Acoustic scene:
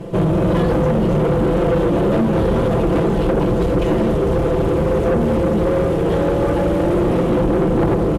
bus